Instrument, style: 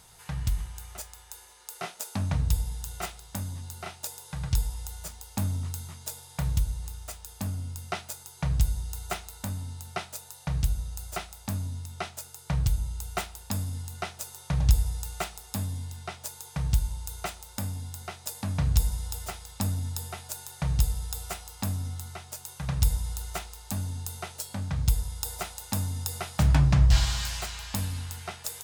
drum kit, latin